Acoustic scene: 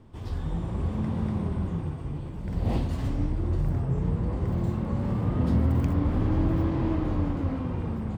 bus